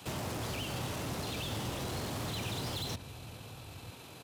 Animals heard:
Eastern Wood pewee, Ovenbird, Red-eyed Vireo